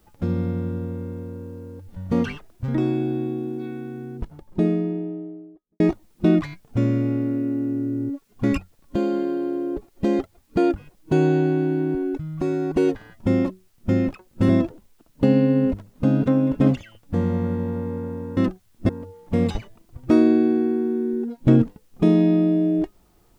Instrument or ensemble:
acoustic guitar